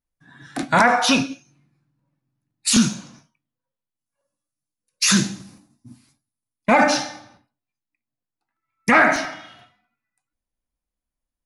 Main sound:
sniff